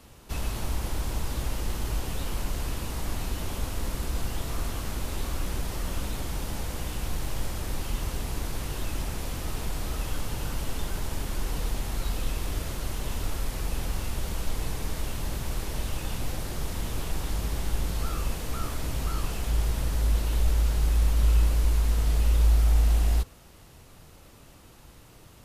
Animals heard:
American Crow, Red-eyed Vireo